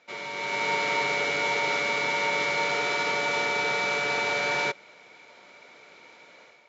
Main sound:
pump